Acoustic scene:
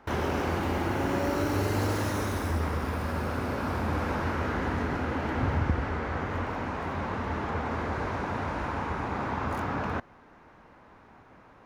street